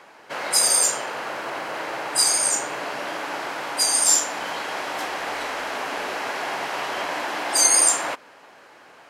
Butcher Bird In Suburbia
bird, field-recording, Australia